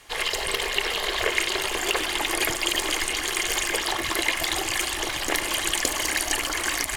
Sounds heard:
sink (filling or washing), water tap and faucet, domestic sounds and home sounds